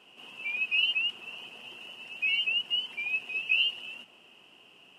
A field recording of the mating calls of 'Spring Peepers, a type of chorus frog, just after sunset in a swampy area with running water near the Catskill mountains of New York State.